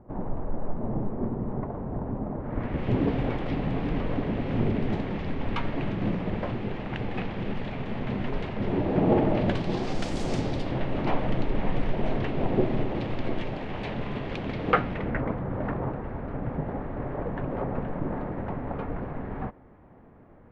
Thunder Rain Backyard
Thunder and rain bouncing off some things in my back yard.